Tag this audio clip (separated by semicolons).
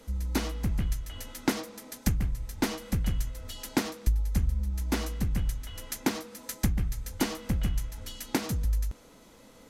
dance; funk